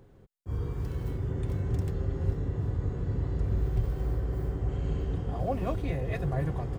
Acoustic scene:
car